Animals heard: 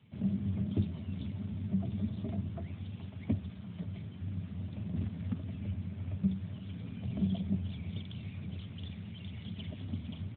Red-cheeked Cordonbleu, Tawny-flanked Prinia